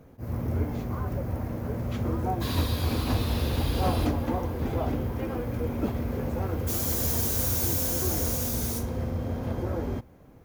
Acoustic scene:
subway